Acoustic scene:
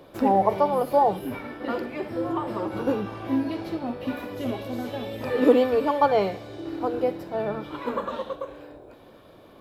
crowded indoor